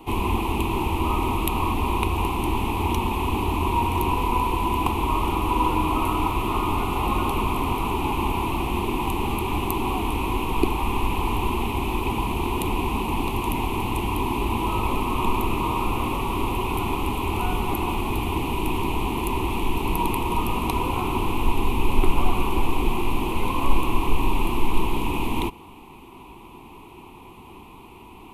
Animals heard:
Canada Goose